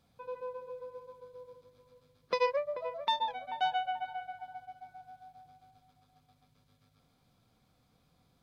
tremolo guitar delay
A small lick guitar bit which was been modulated and loads of tremolo added.
Used a marshall vintage 8080 combo with a shure sm58 miking it